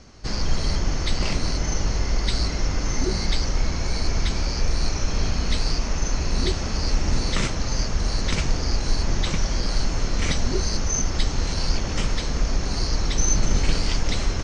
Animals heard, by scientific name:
Leptodactylus latrans